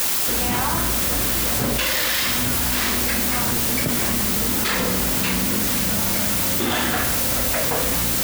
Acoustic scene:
cafe